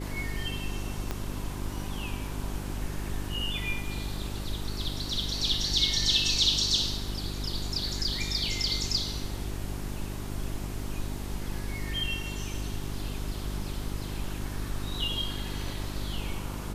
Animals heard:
Ovenbird, Veery, Wood Thrush